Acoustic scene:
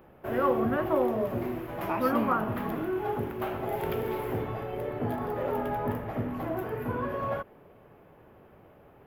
cafe